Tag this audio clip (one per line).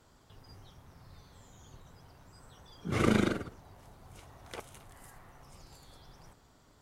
horse
field-recording
animal
snort